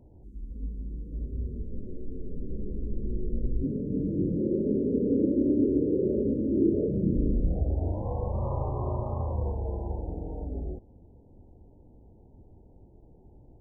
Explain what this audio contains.
Big ship flyby
Large ship flying past. made in fl studio. heavy on sub level bass
sci-fi, spaceship, whoosh